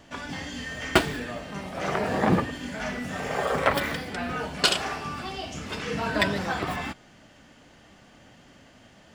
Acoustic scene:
restaurant